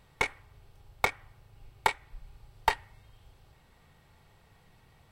Hitting a mid-size tree trunk with a foot-long, 2" diameter portion of a tree branch. Unprocessed.
field-recording, hit, tree